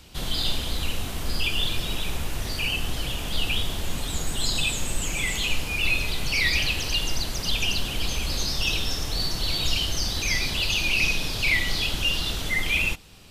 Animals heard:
American Robin, Black-and-white Warbler, Indigo Bunting, Ovenbird, Red-eyed Vireo